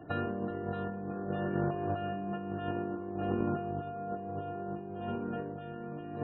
Electric mandocello drone in Gm
An electric mandocello drone in the key of G minor
Mandocello plays the chord of Gm
Performed on an Eastwood "Warren Ellis" series electric mandocello
Can be layered with the other drones in this pack for a piece of music in Gm
drone, electric-mandocello, G-minor, mandocello